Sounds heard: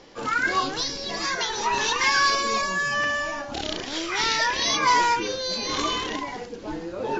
singing, human voice